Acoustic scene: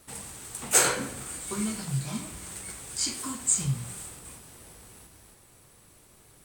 elevator